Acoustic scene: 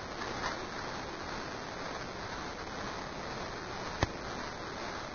subway